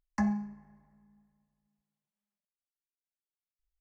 Metal Timbale 015
kit, drum, record, timbale, pack, trash, god, home